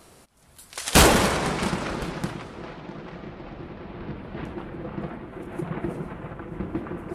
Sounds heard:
thunder, thunderstorm